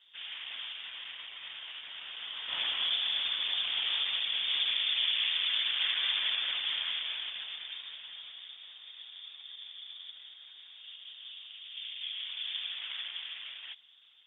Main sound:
waves